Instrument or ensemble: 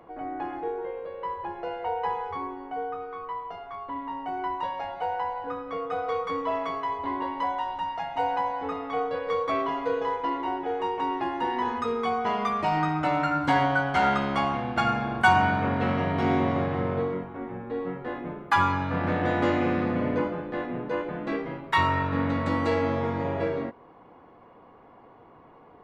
solo piano